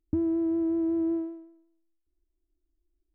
Basic saw wave 4 E4
This sample is part of the "Basic saw wave 4" sample pack. It is a
multi sample to import into your favorite sampler. It is a basic saw
waveform.There is quite some low pass filtering on the sound. There is
also a little overdrive on the sound, which makes certain frequencies
resonate a bit. The highest pitches show some strange aliasing pitch
bending effects. In the sample pack there are 16 samples evenly spread
across 5 octaves (C1 till C6). The note in the sample name (C, E or G#)
does indicate the pitch of the sound. The sound was created with a
Theremin emulation ensemble from the user library of Reaktor. After that normalizing and fades were applied within Cubase SX.
multisample, reaktor